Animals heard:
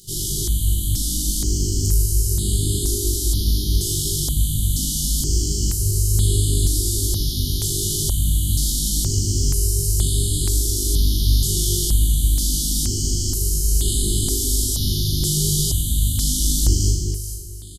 American Goldfinch